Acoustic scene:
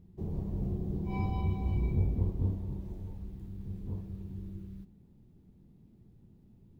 elevator